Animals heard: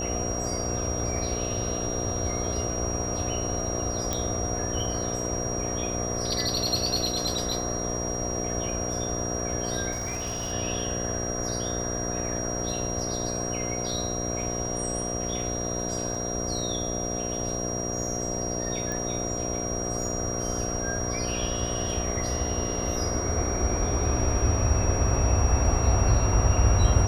Gray Catbird, Red-winged Blackbird